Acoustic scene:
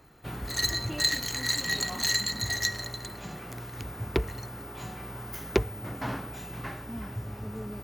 cafe